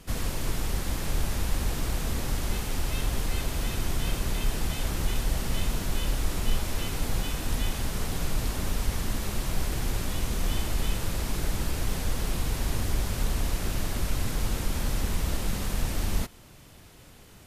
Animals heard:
Red-breasted Nuthatch